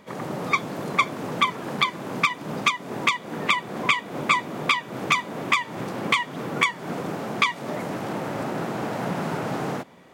Single Coot calling, wind noise in background. MKH60 + MKH30 into SD Mixpre-3, decoded to mid-side stero with free Voxengo plugin. Recorded near Centro de Visitantes Jose Antonio Valverde (Doñana National Park, Spain)